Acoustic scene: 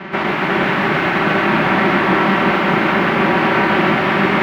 car